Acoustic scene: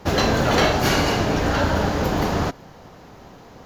crowded indoor